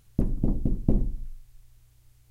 Four somewhat soft knocks on a small wooden door. Something to note, the door rattles a lot, thus making it sound as if I am knocking quite loudly on it.